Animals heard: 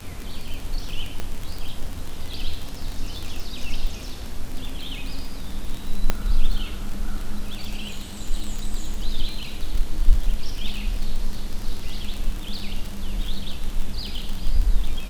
American Crow, Black-and-white Warbler, Eastern Wood pewee, Ovenbird, Red-eyed Vireo